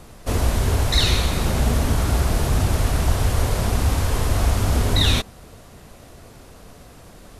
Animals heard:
Northern Flicker